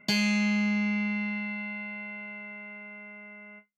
1051 HARD BASS-G#4-TMc-
An original electric bass emulation synthesized in Reason’s Europa soft synth by Tom McLaughlin. Acts as loud samples with MOGY BASS as medium, and MDRN BASS as soft samples in a velocity switch sampler patch.
bass, multisample, emulation, electric, chromatic